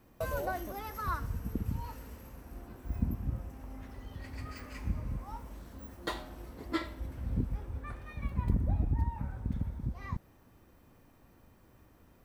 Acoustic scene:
park